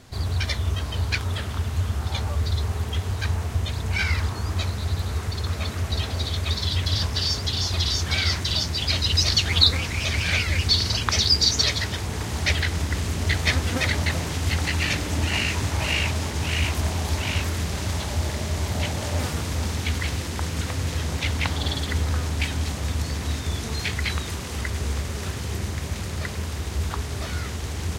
Bird callings (Melodious Warbler, Mediterranean Gull, Black-winged Stilt, Common Coot), insect buzzings and, at 5 minutes, a passing bike. Recorded near Laguna Ballestera (La Lantejuela, Sevilla Province, S Spain) using Primo EM172 capsules inside widscreens, FEL Microphone Amplifier BMA2, PCM-M10 recorder